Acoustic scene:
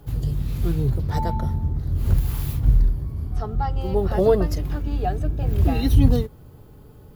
car